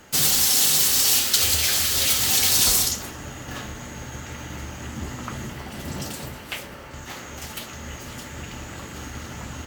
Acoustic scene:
kitchen